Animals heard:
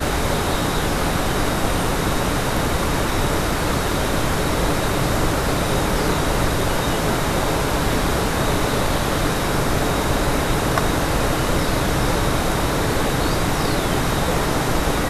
Rufous-collared Sparrow